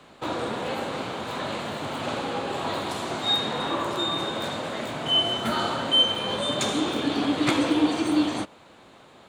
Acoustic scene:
subway station